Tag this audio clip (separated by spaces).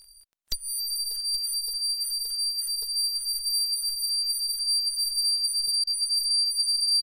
electronic beep noise sounddesign tinnitus